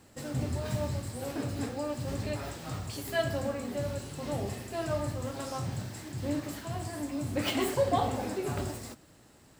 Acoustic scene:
cafe